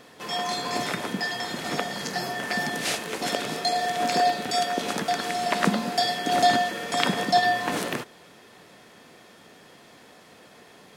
20110804 grazing.cows.11
cow grazing + bells in a mountain area, some voices in background. Recorded near Ermita de la Virgen de la Loma de Orio (Villoslada de Cameros, Spain). Shure WL183, Fel preamp, PCM M10 recorder.